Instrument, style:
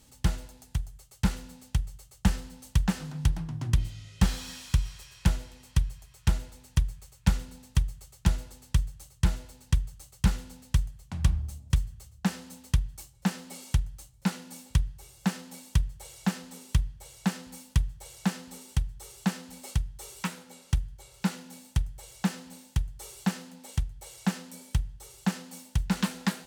drum kit, dance